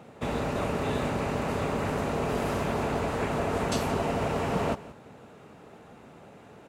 URBAN BUS BARCELONA BETWEEN MOTOR AND REAR DOORS
Urban Bus of Barcelona rec. back side between motor and doors
ZOOM H6 ms mic
Barcelona, bus, interior, public, TMB, transport, transportation